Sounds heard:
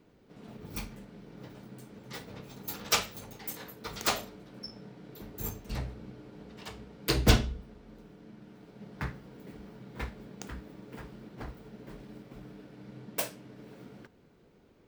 door open close, footsteps, light switch